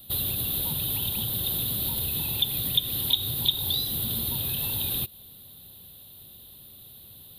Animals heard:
Gray-backed Camaroptera